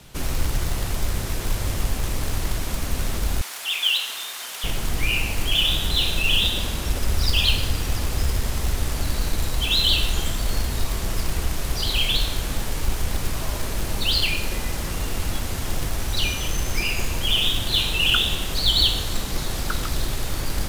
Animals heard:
Black-throated Green Warbler, Blackburnian Warbler, Red-eyed Vireo, Scarlet Tanager, Winter Wren